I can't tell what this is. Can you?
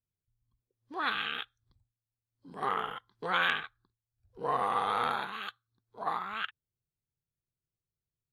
weird bird4
making weird sounds while waiting for something to load
animal, bird